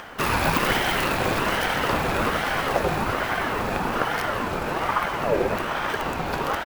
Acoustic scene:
park